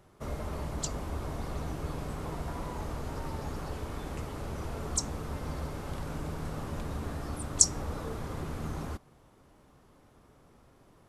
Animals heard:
Rufous-capped Warbler